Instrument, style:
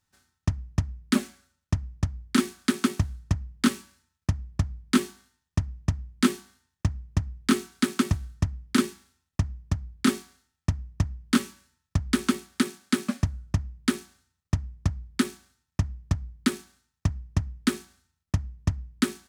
drum kit, rock